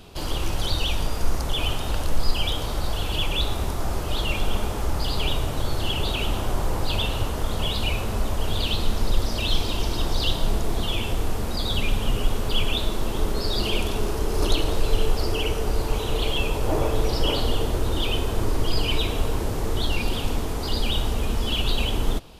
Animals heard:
Ovenbird, Red-eyed Vireo